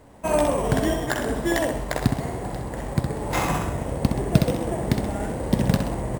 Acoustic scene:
park